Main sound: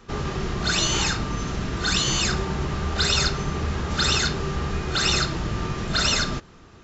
slide rail